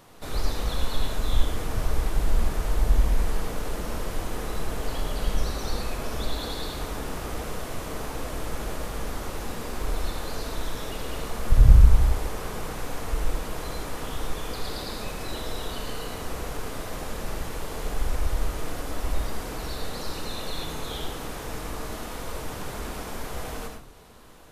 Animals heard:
Fox Sparrow